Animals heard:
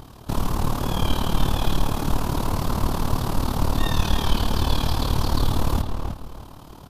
Blue Jay, Ovenbird